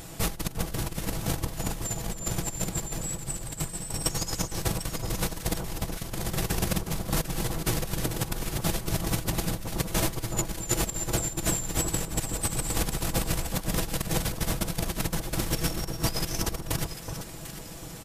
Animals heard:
Black-throated Green Warbler, Golden-crowned Kinglet